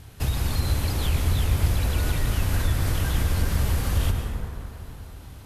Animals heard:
Eurasian Skylark